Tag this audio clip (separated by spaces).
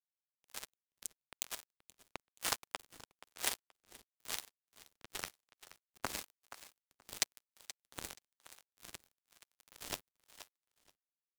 Long Walking